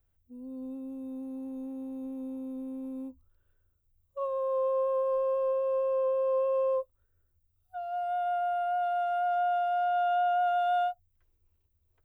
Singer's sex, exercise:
female, long tones